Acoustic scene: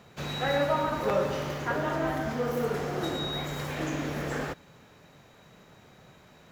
subway station